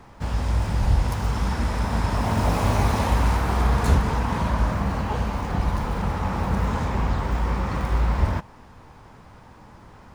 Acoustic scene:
street